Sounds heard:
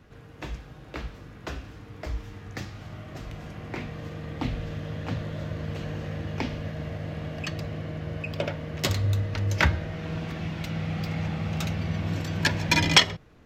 cutlery dishes, footsteps, microwave